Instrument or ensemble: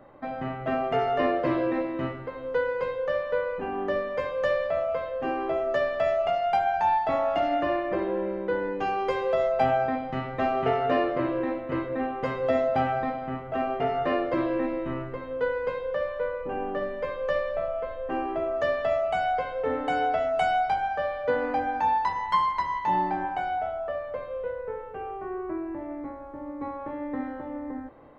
solo piano